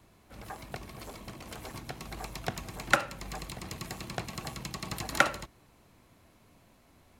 spinning wheel (kolovrat)
pedal, spinning, wheel, old